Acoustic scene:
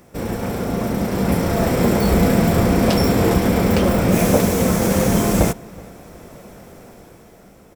subway